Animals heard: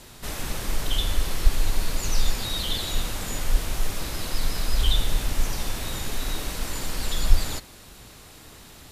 Golden-crowned Kinglet, Mountain Chickadee, Western Tanager, Yellow-rumped Warbler